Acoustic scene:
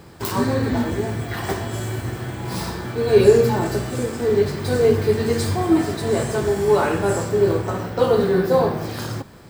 cafe